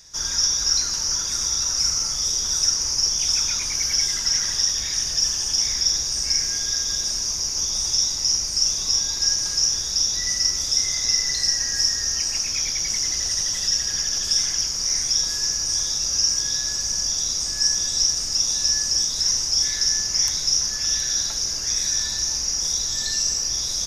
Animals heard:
Black-faced Antthrush, Collared Trogon, Gray Antbird, Little Tinamou, Purple-throated Fruitcrow, Screaming Piha, Straight-billed Woodcreeper, Thrush-like Wren